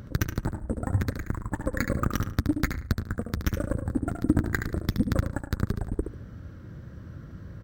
Robotic Noises 1
Basically some robotic noises